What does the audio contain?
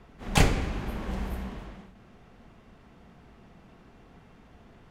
Car door bang 2
Sound of closing a car door in big car park (noisy and reverberant ambience).